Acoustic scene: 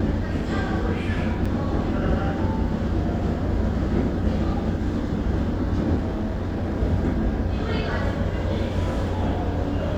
crowded indoor